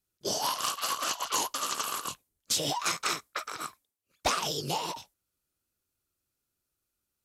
Gremlin laugh
Impression of the typical Gremlins laugh
monster, gremlin, laugh, horror, gremlins, laughing